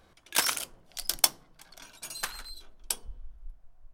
Crushing an aluminum can in the backyard with our can crusher.